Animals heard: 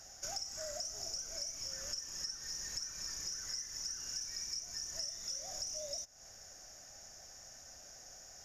Collared Trogon, Golden-crowned Spadebill, Plumbeous Pigeon, Russet-backed Oropendola, Wing-barred Piprites, Yellow-margined Flycatcher